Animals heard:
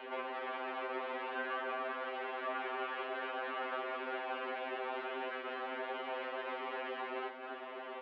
Canada Goose